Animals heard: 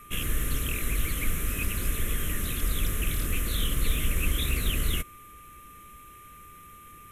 Eurasian Skylark